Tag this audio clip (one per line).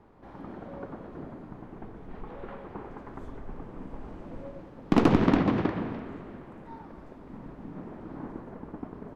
2009
boom
crowd
dog
field-recording
fireworks
helicopter
new-years
taipei-101
taiwan